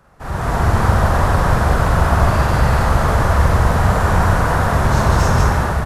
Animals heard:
Gray Catbird, unidentified bird